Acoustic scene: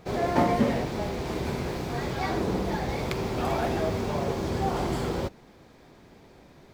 restaurant